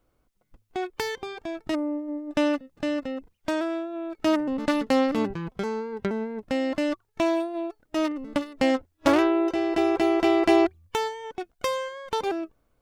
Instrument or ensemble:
acoustic guitar